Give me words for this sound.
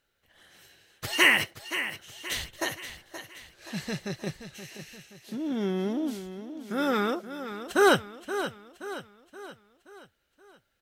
AS012949 excitement
voice of user AS012949
provocation, male, incitation, voice, wordless, instigation, incitement, human, man, excitement, vocal